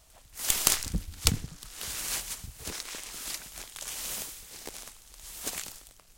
Soft walking through very dry leaves and twigs
autumn, branches, dry, fall, feet, field-recording, footstep, footsteps, forest, leaves, nature, outdoors, path, step, steps, twigs, undergrowth, walk, walking, woods